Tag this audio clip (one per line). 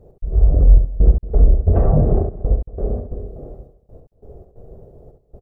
abstract
artificial
bleep
computer
digital
effect
electric
future
futuristic
game
glitch
noise
notification
robotics
sci-fi
sfx
sound-design
UI